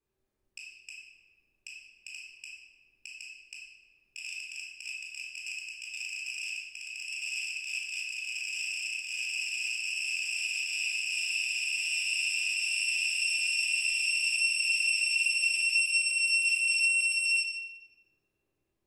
Geiger Counter Radioactive
This was a happy accient. I was charging a drone battery though an adapter with overvoltage protection, which started beeping and increasing in frequency as the battery got close to full charge.
There is a good bit of sound at the end, when I pulled off the battery and the capacitors in the charger discharged.
Have fun with it! Cheers!
Recorded on Zoom F1 with XYH-5.
Power, Geiger-Counter, Radiating, Apocalypse, Ionizing, Counter, Radioactive, Geiger, Hazard, Radiation, Nuclear